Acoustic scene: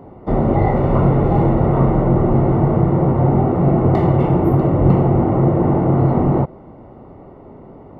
elevator